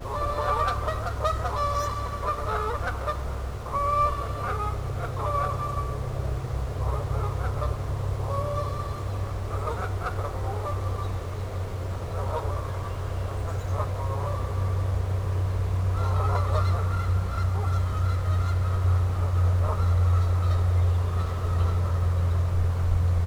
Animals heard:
Canada Goose